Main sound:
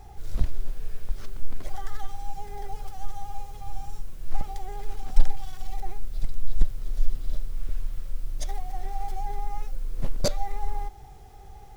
mosquito